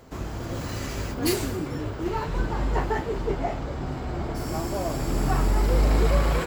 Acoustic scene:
street